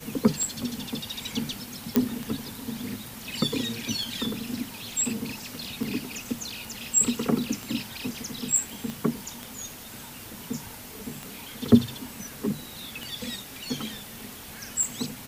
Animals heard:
White-headed Buffalo-Weaver